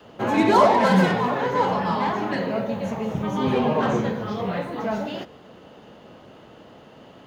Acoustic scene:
crowded indoor